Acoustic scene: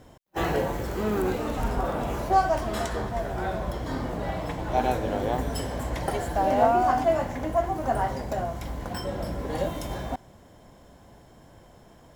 restaurant